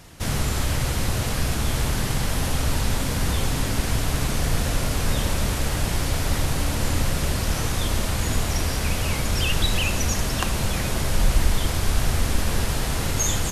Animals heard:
Buff-throated Saltator